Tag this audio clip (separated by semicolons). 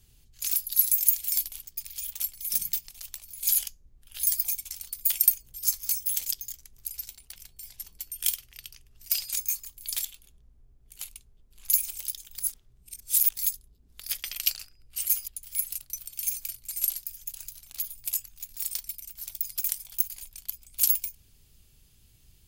keys; different